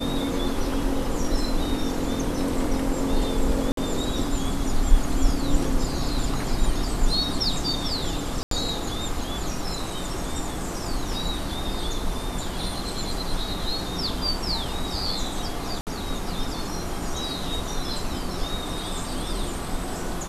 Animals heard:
Golden-faced Tyrannulet, Rufous-collared Sparrow